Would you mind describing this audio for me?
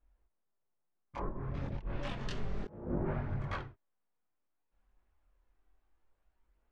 Locker close
This sound shows the noise that a locker does when someone is closing it.
campus-upf, Close, Coin, Key, Locker, Tallers, UPF-CS14